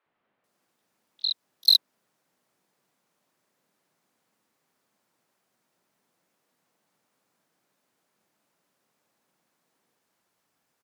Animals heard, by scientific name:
Eugryllodes pipiens